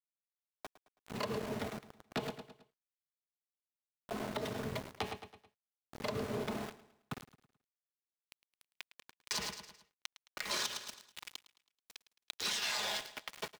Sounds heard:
wardrobe drawer open close